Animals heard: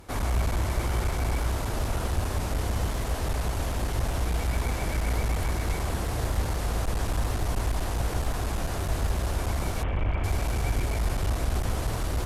White-breasted Nuthatch